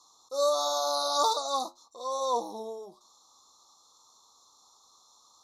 facet jeczy - guy moans 01
guy moans, mic - studio projects b1
groan, groans, undead